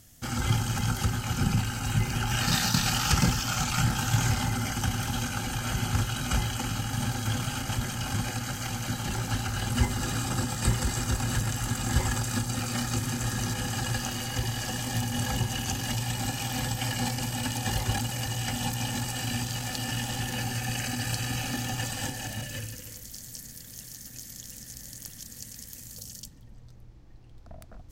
A sink garbage disposal with water running. Numerous pieces of fruit rind were ground up. Some rattling of silverware is also present.